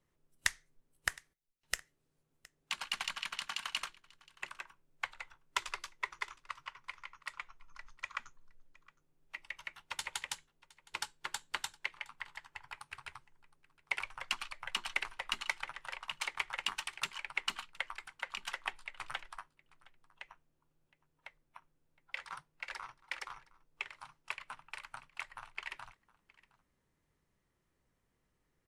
Keyboard Typing Sounds
Typing sounds from the keyboard module of a Xerox Memeorywriter 6016 typewriter. It uses brother dome and foil switches that have an oddly frog-like sound. The first 4 sounds are me snapping my fingers.
keystroke, mechanical, typewriter, typing, keyboard, vintage